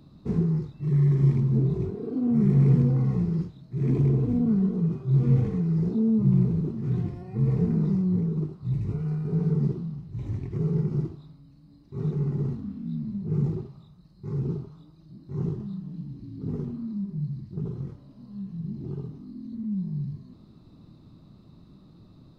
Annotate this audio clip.
Lion roars 2
Male lions roaring. Recorded at Ukutula Game Reserve, South Africa.
Mics used: Rode NT1A stereo pair in ORTF position
Recorder: Zoom H4Npro
ambience, field-recording, nature, ukutula, africa, south-africa, lion, lions, roar